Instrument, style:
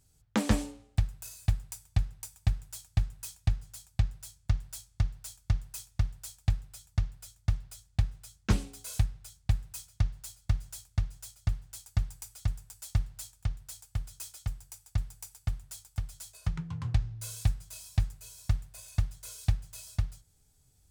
drum kit, dance